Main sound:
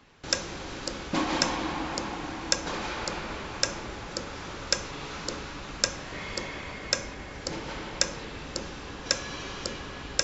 valve